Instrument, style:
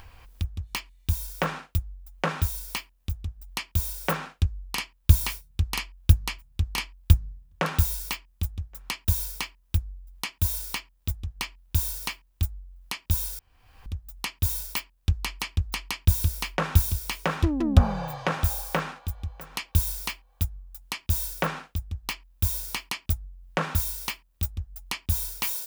drum kit, afrobeat